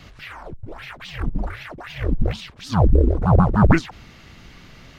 One that escaped the folder, but I found it hiding on my desktop amongst the scattered icons. Made in analog x via direct to disk render, this monophonic attempt at advanced scratching technique brings the noise of vinyl from the late 1990's.
scratch, scratching, tunrtable, turntablism, vinyl